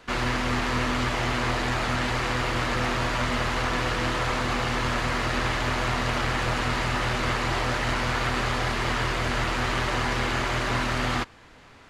A small table fan.
air, fan, machine, wind